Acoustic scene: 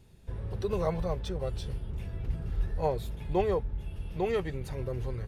car